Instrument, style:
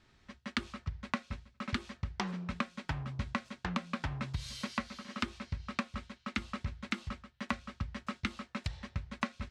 drum kit, neworleans